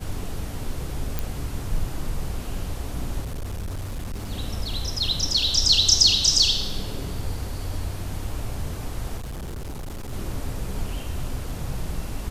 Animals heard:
Ovenbird, Pine Warbler, Red-eyed Vireo